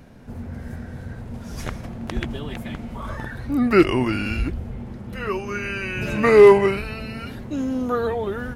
"Laugh" do the Billy thing.
me and friends driving around talking about Billy